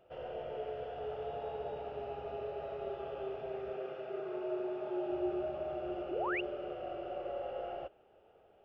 hawnted halo
took two samples from circuit bent devices created by friend mark murray and convoluted them together in sound forge...
atmospheric, banshee, brain-slugs, eerie, ghost, horror, processed, space